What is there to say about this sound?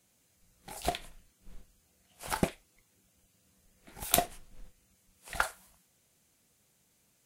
Holstering and unholstering a Colt Navy replica in a heavy leather holster.